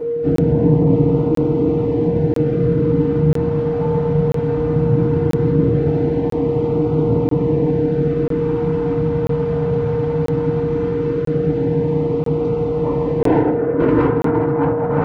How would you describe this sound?
donder37tm42
Part of the thunderstorm that passed Amsterdam in the morning of the 9Th of July 2007. Recorded with an Edirol-cs15 mic. on my balcony plugged into an Edirol R09.
thunderstorm, rain, field-recording, thunderclap, streetnoise, nature, thunder